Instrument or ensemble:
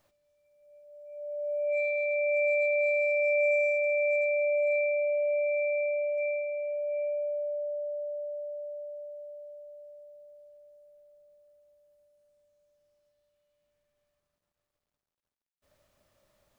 vibraphone